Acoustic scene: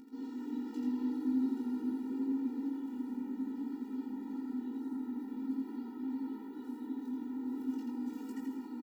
car